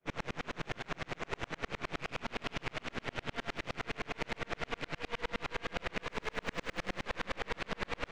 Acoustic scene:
subway